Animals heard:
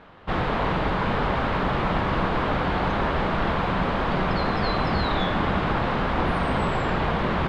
Cabanis's Ground-Sparrow